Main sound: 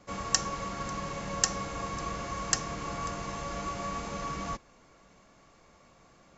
valve